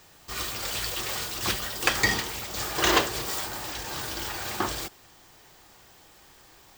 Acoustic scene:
kitchen